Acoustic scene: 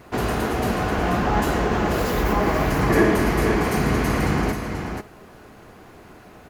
subway station